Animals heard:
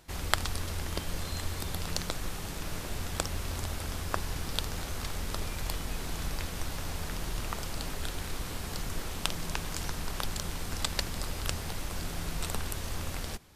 Hermit Thrush